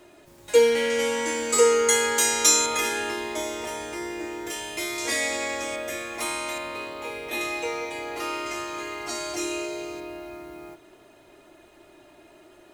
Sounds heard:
harp, musical instrument, music